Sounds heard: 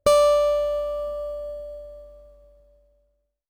acoustic guitar, guitar, plucked string instrument, musical instrument, music